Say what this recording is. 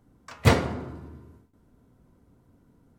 Appliance-Washing Machine-Door-Close-01
The sound of a washing machine's door being closed. Despite it's big, boom-y sound the door isn't being slammed shut.